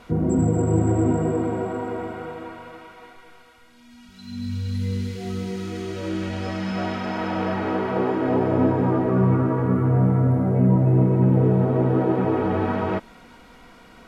relaxation music #5
Relaxation Music for multiple purposes created by using a synthesizer and recorded with Magix studio.
music, loop, relaxation, ambience, atmosphere